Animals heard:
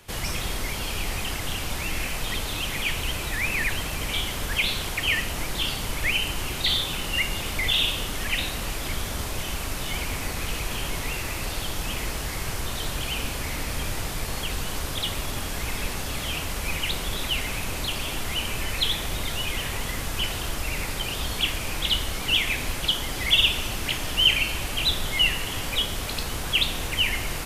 American Robin, Black-headed Grosbeak